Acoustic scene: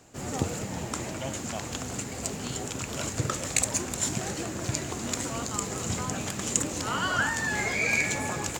park